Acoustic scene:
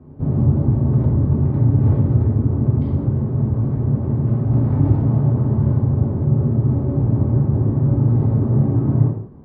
car